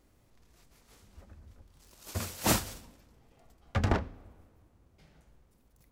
Throwing Away Plastic Trashbag
Throwing away a bag of trash into the bin.
Recorded with Zoom H2. Edited with Audacity.
junk, plastic, domestic